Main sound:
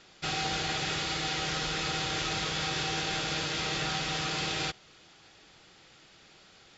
pump